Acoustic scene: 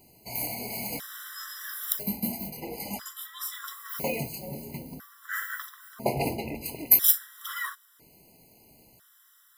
cafe